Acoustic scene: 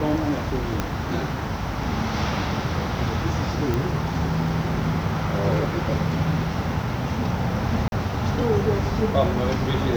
residential area